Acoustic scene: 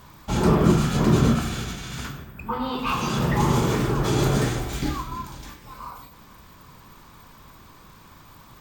elevator